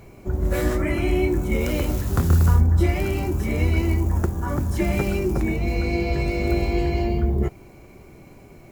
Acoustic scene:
car